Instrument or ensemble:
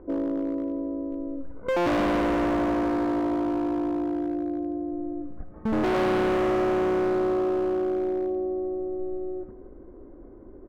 electric guitar